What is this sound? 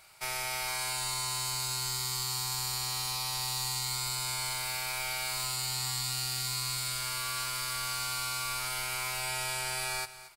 A couple different settings on an electric razor to create buzzing sounds.